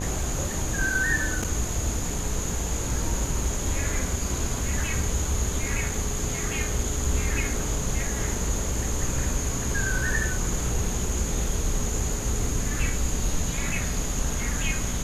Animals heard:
Long-tailed Manakin